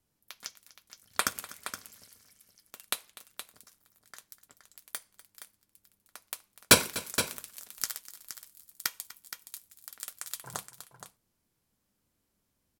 Hot oil in pan
catering, stereo, pack, tap, field-recording, water, running